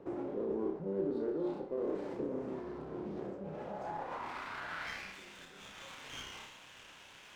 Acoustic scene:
restaurant